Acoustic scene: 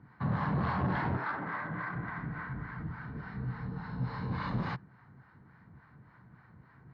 residential area